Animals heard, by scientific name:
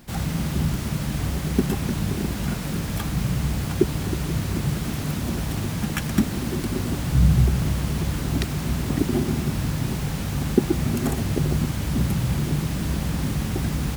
Odontura glabricauda